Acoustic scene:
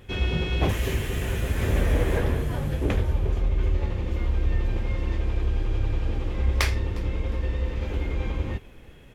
bus